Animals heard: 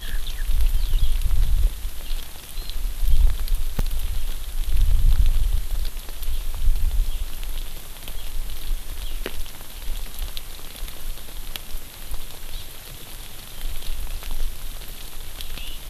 Eurasian Skylark, Hawaii Amakihi